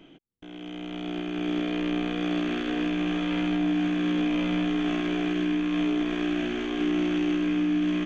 SFX drone cafetera
Sonido de cafetera digital en funcionamiento, en un estado estacionario, aprovechando lo momentos de baja intensidad. Se proceso con un ecualizador, aumentando el contenido en baja frecuencia del sonido, además, se añadió una reverberación para modificar la percepción espacio-temporal. En este caso se optó por agregar al sonido capturado una reverberación no tan profunda para darle espacialidad al sonido y por medio del EQ de protools se le añadió más presencia de grabes, para reforzar el concepto de drones implementado por medio de este sonido estacionario.
electrodomesticos, cafetera, Sounds, space, drone, SFX, artificial, cocina, ambient